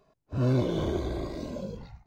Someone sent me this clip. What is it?
Deep Growl 1
Deep Growl Creature Monster